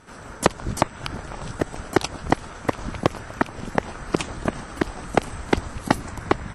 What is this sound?
Running at night
The hurried steps of
sneakers against sidewalk pavement
in the darker hours.
pavement, motion, footsteps